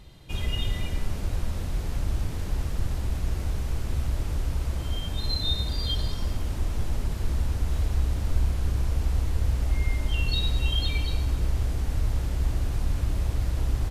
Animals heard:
Hermit Thrush